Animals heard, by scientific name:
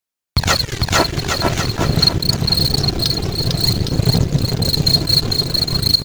Gryllus campestris